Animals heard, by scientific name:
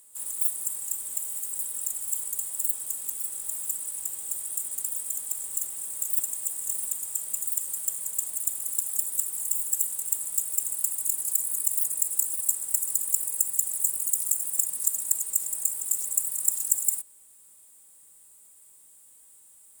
Tessellana tessellata